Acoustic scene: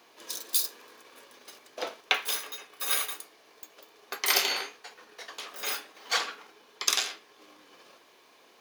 kitchen